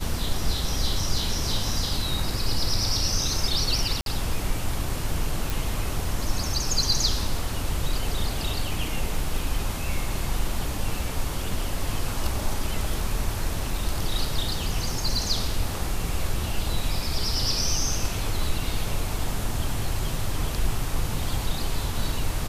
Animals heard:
American Robin, Black-throated Blue Warbler, Chestnut-sided Warbler, Mourning Warbler, Ovenbird, Yellow-rumped Warbler